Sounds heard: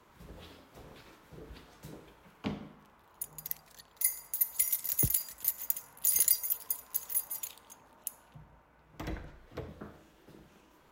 door open close, footsteps, keychain